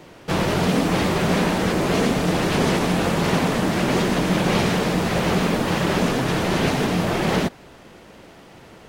Windrad - Parsteiner See - 201107
Wind wheel close-by lake Parstein. Germany (County Brandenburg).